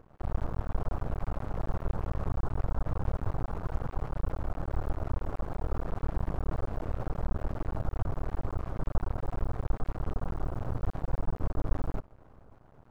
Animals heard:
Great Crested Flycatcher